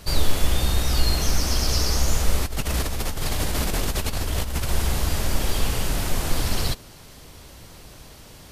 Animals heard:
Black-throated Blue Warbler, Eastern Wood pewee, Pine Warbler, Red-eyed Vireo